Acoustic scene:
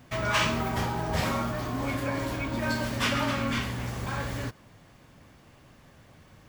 restaurant